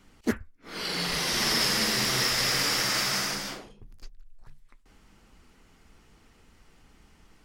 Balloon Inflate 6
Recorded as part of a collection of sounds created by manipulating a balloon.
Balloon, Blow, Breath, Inflate, Machine, Plane, Soar